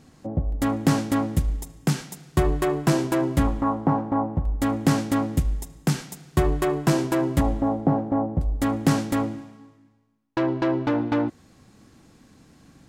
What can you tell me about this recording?
synth loop
Another loop! :D have fun (created with Fl studio mobile)
drums, dubstep, happy, loop, synth, synthesizer